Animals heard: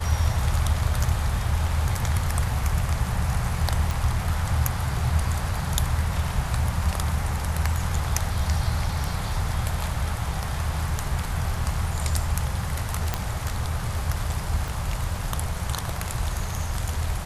Black-capped Chickadee, Chestnut-sided Warbler